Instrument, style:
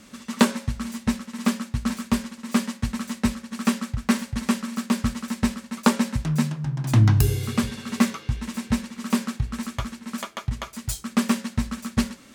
drum kit, latin